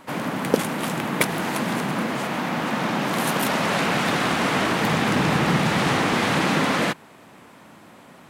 Walking On The Beach 03
Pebbles, Atmosphere, Wales, Water, Crunch, Ocean, Footsteps, Outdoors, Beach, Field-Recording, Ambience, Rocks, Sea, Waves